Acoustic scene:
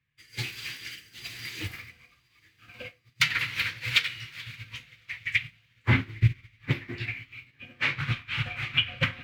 restroom